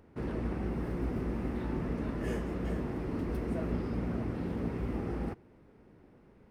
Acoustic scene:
subway